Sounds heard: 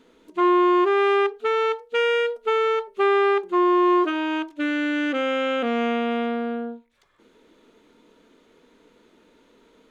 wind instrument and woodwind instrument, musical instrument, music